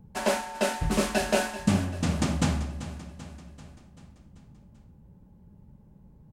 Rock beat loop 5 - hiphop ride hangsnare fill
A drum fill with rimshots and toms. I played it intending that the first snare hit is on the ONE of the bar.
Recorded using a SONY condenser mic and an iRiver H340.